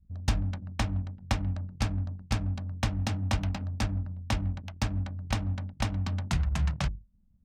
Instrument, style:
drum kit, jazz